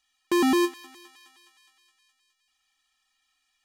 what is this
An interface sound meant to alert the user, made with LMMS' LB 302 synth. Enjoy!